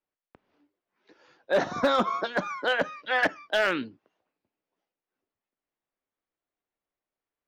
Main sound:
cough